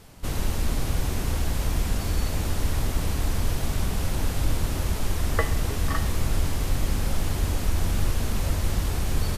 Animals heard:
Black-throated Green Warbler